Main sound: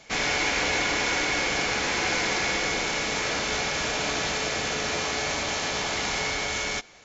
pump